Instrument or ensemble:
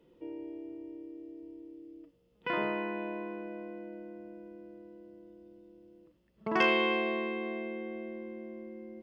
electric guitar